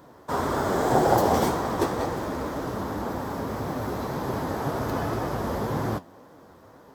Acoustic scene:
street